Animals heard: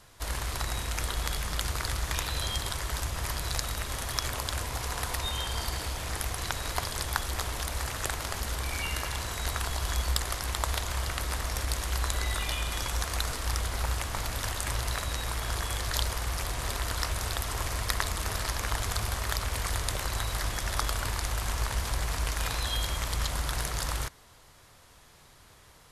Black-capped Chickadee, Wood Thrush